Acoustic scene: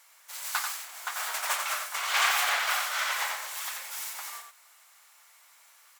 cafe